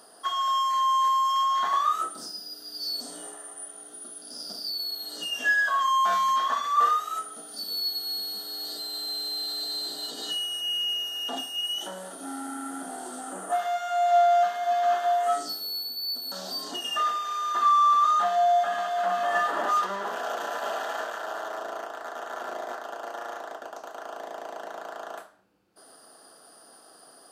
Electric guitar feedback. The signal is being routed from one amp into a small miniamp.